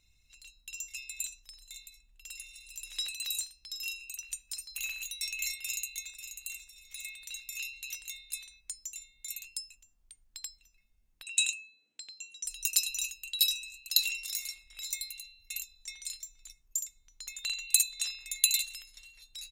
various Glassy Stone Windchime sounds
Recording of a wind-chime made from thin slices of glassy stone; not a geologist, so I'm not sure what kind of stone exactly, it's the colorful kind you can see thru when it's sliced very thin.
chime, windchime, stone, wind-chime, clink